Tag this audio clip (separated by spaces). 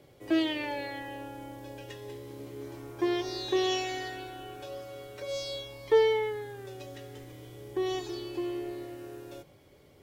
improvised Sitar